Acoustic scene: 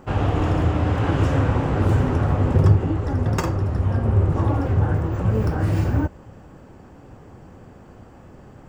bus